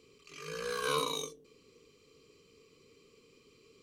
another burp same man
mic-audio, sound